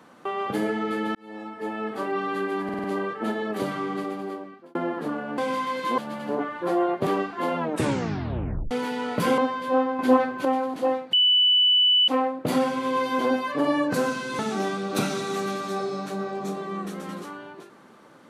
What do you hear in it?
Chinatown Funeral
The sounds of a funeral march outside a park in Chinatown NYC.